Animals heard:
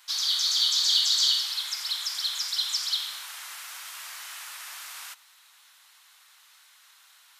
Ovenbird